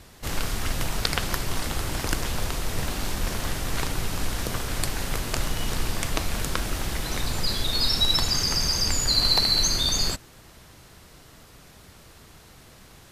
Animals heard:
Hermit Thrush, Winter Wren